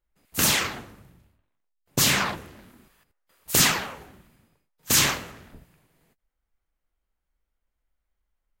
Sci-fi gun shot x6
This sounds were a mix of different recorded with Tascam DR07,
the sounds were achieved from:
--blowing on a sponge
--swiping a finger on the wall
--waving a cardboard for the low sound
--dragging a brush on the wall
--air sounds with pich bend effects and modulation fx
The sounds were mixed and edited in Adobe Audition